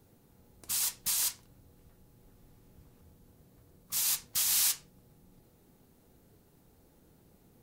Me spraying from an aluminum spray bottle.
can, aero, spraycan, air, aerosol, spray, paint